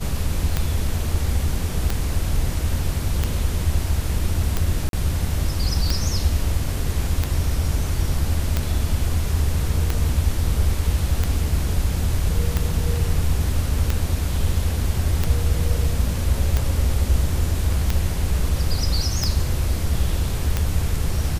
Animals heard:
Brown Creeper, Magnolia Warbler